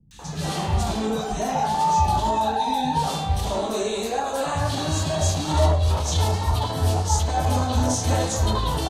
Atmosphere in the beer restaurant "Vegas" in the Omsk, West Siberia, Russia.
People drink and chatting and having fun, clinking glasses, dishes...
Start a new song. People scream.
Recorded: 2012-11-16.
AB-stereo